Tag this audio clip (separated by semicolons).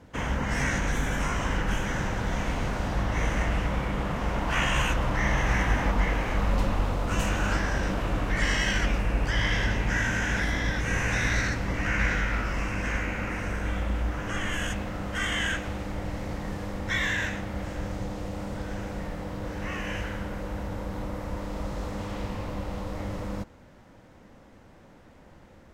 birds; field-recording; ambience; city; crow; bird; atmosphere; crows; raven